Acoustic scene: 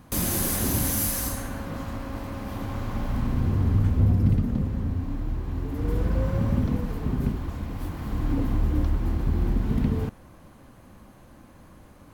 bus